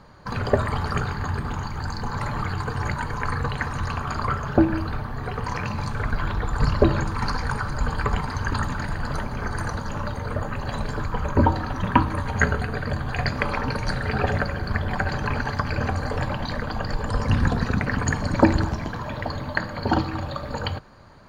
Water draining out of a bathtub with the mic close to the drain. Lots of gurgling sounds and a nice bass sound at the end when the tub empties.